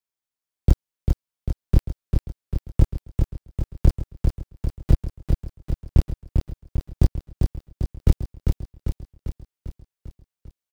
A strange pulse with 1.06 second interval. Accidentally got this pulse when tried to record music from my phone to my PC using a cable.